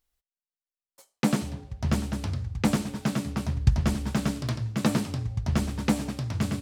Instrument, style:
drum kit, rock